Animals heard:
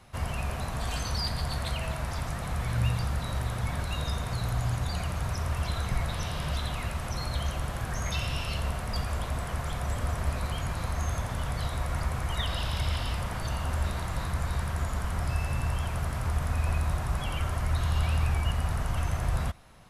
American Robin, Gray Catbird, Red-winged Blackbird